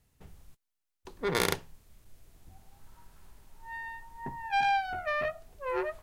squeay creaking door
close-door, field-recording, open-door